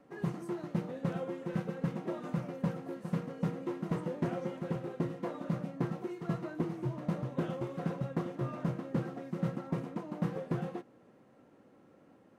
005A 100107 0658-1 MOR TraditionalMusic
Moroccan traditional music (2nd file)
This field recording has been made during a trip in Morocco. A band was performing some traditional Moroccan music for a group of tourists in a small restaurant.
You can hear drums (darbuka and taarija), a string instrument (probably a kind of gumbri, men singing, and in the background, people chatting and eating.
Kindly recorded in September 2015 by Laurence Luce, with a Yamaha pocketrak C24.
Fade in/out applied in Audacity.
drums, taarija, percs, strings, derbuka, ethnic, rhythm, loutar, instruments, voices, field-recording, gumbri, darbuqqa, derbouka, traditional, atmosphere, lotar, darabuka, doumbek, Morocco, men, darbouka, gambri, percussions, guembri, soundscape, music, gembri, darbuka, ambience